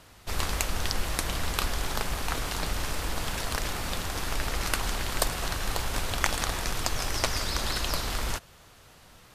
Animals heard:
Chestnut-sided Warbler